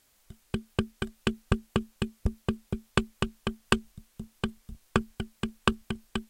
Hitting Microphone
I recorded the sound of me tapping my dynamic microphone.